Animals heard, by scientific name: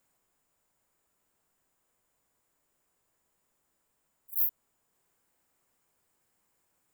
Eupholidoptera latens